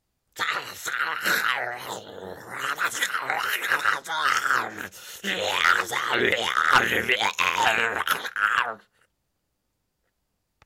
Restrained Zombie
This was just my voice. No effects used.
moan, zombie